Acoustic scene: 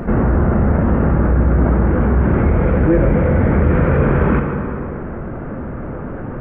residential area